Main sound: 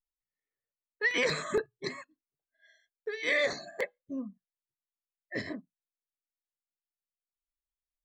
cough